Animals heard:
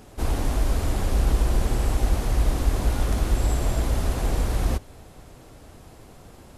Cedar Waxwing